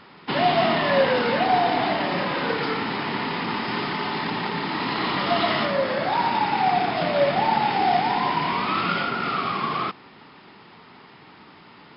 Sounds on a NYC street. Recorded with iPhone 4S internal mic.